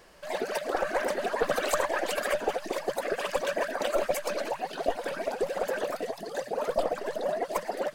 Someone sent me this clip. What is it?
Bubbles Long
Long Bubbles sequence